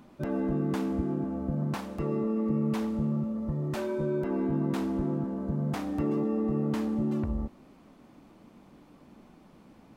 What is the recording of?
bells dance
A ridiculously weird and goofy experimental track combining the sound of bells and dance tunes which I made just for fun a long time ago. Why would anyone need this? I have no idea!
bells, comedy, dance, fast, fun, funny, goofy, ortodox, rhytmic, ridiculous, strange, weird